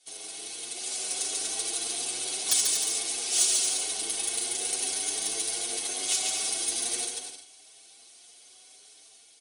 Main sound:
chainsaw